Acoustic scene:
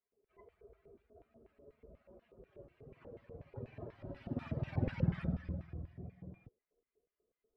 residential area